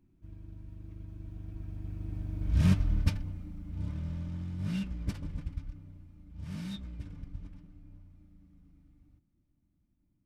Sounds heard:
accelerating and revving and vroom, car, motor vehicle (road), vehicle, engine